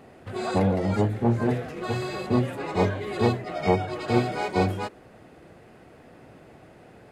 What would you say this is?
traditional bavarian folk music2
People sitting in the backyard of a bar in a small village in the center of the Eifel mountain region of western Germany, talking and listening to a two man band (brass tuba and akkordion) performing typical folkloric tunes of southern Germany and the Alps.Zoom H4n
pub, beer, band, openair, folkmusic, Switzerland, akkordion, Bavaria, fieldrecording, brass, Austria, bar